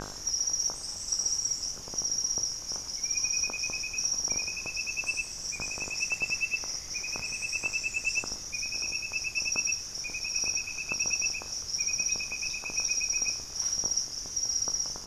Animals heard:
Black-faced Antthrush, Ferruginous Pygmy-Owl, Thrush-like Wren